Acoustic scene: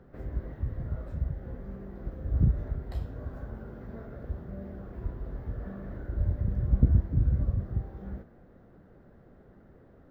residential area